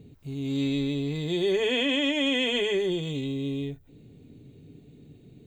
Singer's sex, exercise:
male, scales